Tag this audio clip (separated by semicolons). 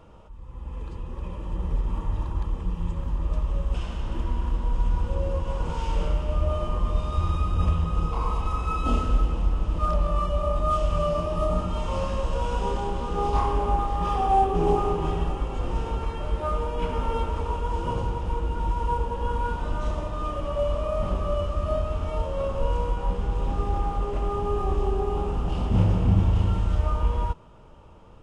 ambient; field-recording; street-singer; street; movie-sounds